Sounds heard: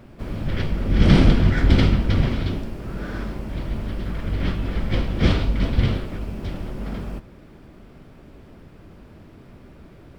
wind